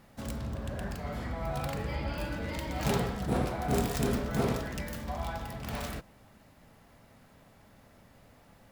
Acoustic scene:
restaurant